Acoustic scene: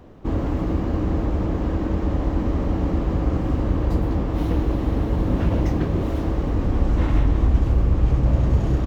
bus